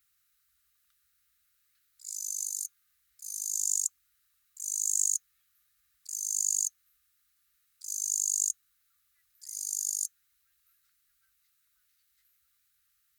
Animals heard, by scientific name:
Tettigonia cantans